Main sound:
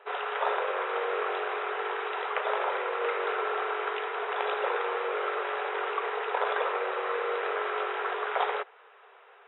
pump